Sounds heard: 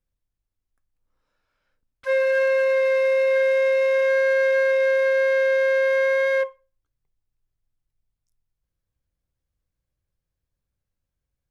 wind instrument and woodwind instrument, musical instrument, music